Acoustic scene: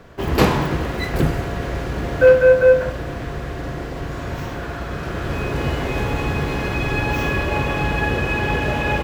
subway